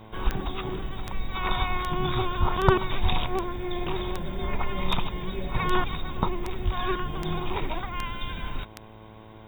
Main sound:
mosquito